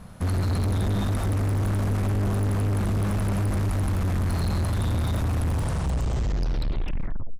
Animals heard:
Black-capped Chickadee